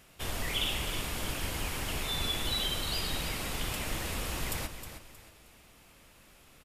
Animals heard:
American Robin, Hermit Thrush